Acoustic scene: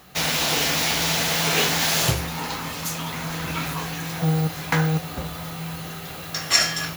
restroom